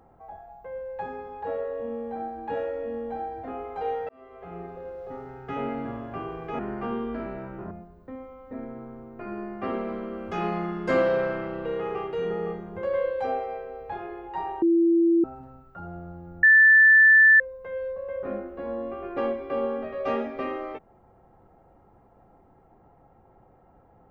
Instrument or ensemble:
solo piano